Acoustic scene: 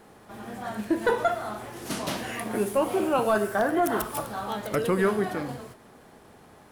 crowded indoor